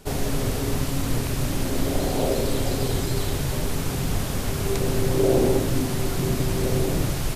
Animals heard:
Blackburnian Warbler, Ovenbird